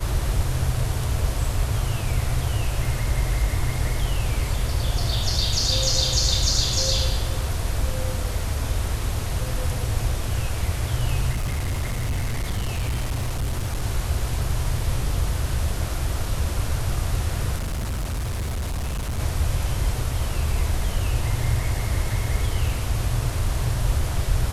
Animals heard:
Mourning Dove, Northern Cardinal, Ovenbird